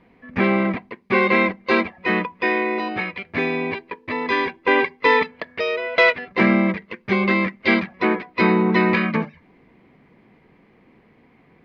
This is a little loop made on Reason 4 by Me :D
128, bpm, dj, drums, electro, electronica, loop, music, qrak, sampled